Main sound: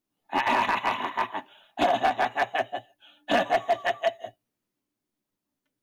throat clearing